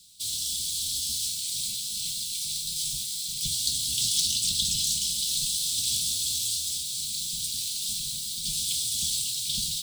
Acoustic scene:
restroom